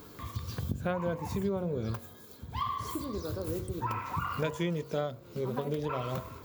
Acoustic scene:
residential area